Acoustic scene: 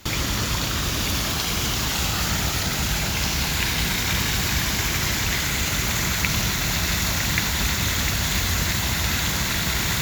park